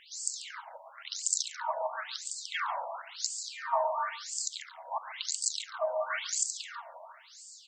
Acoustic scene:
restaurant